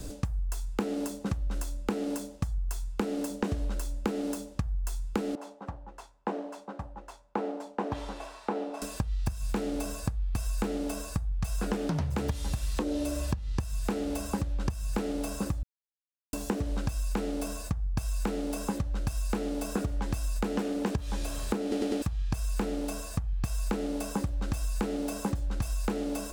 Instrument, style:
drum kit, jazz